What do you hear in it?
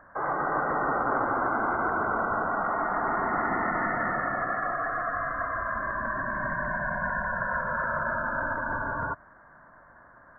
Real sound of Saturn
The radio waves are closely related to the auroras near the poles of the planet.